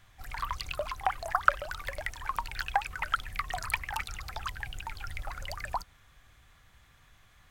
national water 05
One in a series of recordings of a small stream that flows into the Colorado River somewhere deep in the Grand Canyon. This series is all the same stream but recorded in various places where the sound was different and interesting.
field-recording, noise, flow, river, loop, water, dribble, relaxation, ambient, trickle, relaxing, stream